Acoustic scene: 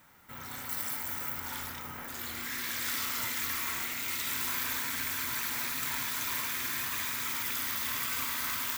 restroom